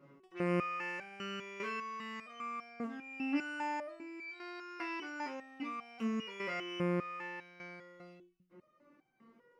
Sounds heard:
wind instrument and woodwind instrument, musical instrument, music